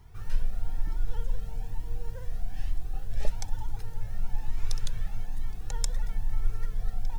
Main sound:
mosquito